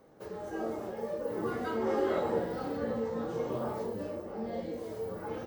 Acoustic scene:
crowded indoor